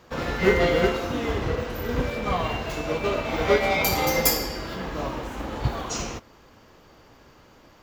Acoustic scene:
subway station